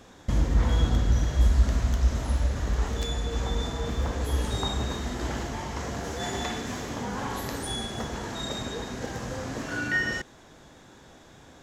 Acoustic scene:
subway station